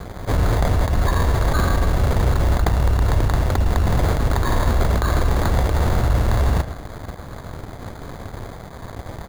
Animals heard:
American Robin